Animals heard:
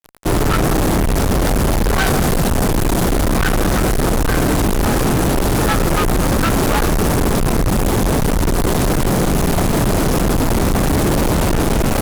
Canada Goose